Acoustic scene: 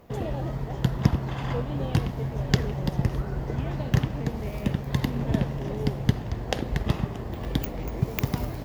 park